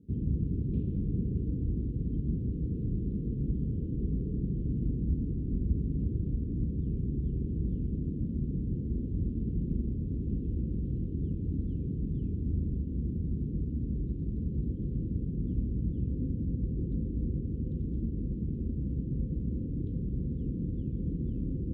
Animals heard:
Northern Cardinal